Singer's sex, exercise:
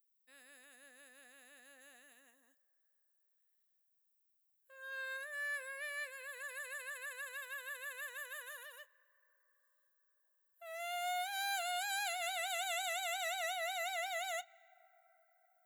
female, long tones